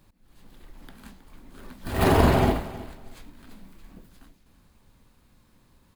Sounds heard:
livestock and farm animals and working animals, animal